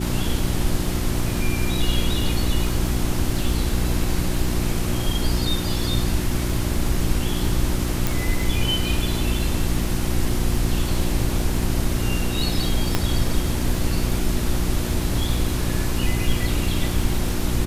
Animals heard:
Blue-headed Vireo, Hermit Thrush